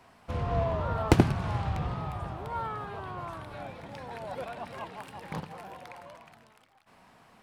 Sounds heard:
crowd, fireworks, human group actions, explosion